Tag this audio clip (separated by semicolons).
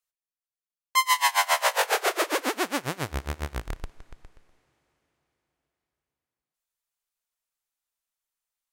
broadcast; chord; deejay; dj; drop; dub-step; effect; electronic; fall; fx; imaging; instrument; instrumental; interlude; intro; jingle; loop; mix; music; noise; podcast; radio; radioplay; riser; send; sfx; slam; soundeffect; stereo; trailer